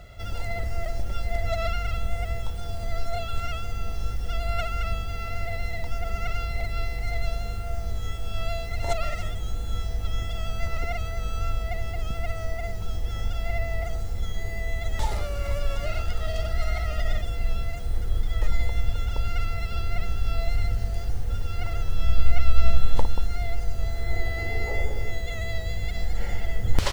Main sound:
mosquito